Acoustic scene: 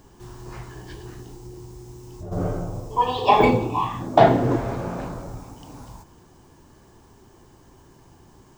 elevator